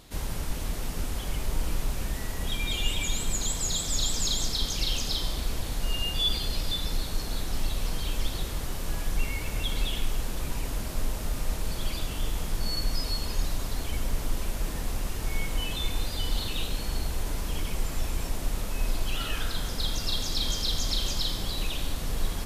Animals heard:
American Crow, Black-and-white Warbler, Eastern Wood pewee, Hermit Thrush, Ovenbird, Red-eyed Vireo